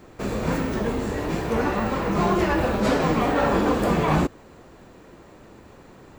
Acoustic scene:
crowded indoor